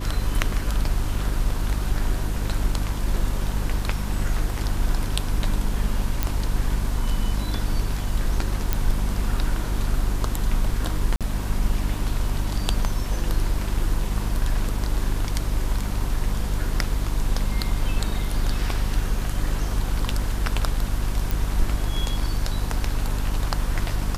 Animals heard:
Hermit Thrush, Northern Parula, Ovenbird